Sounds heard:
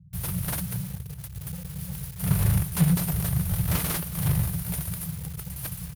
bird, wild animals, animal